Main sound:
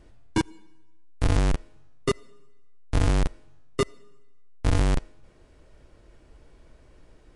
beep or bleep